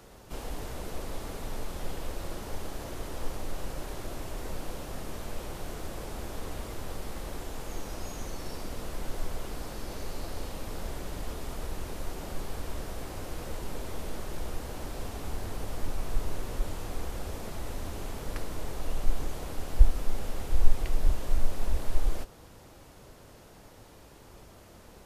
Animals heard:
Brown Creeper